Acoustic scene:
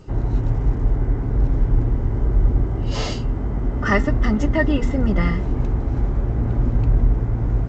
car